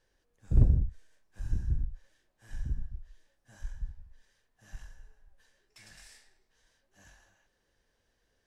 vocals panting
heavy-breathing, male, OWI, panting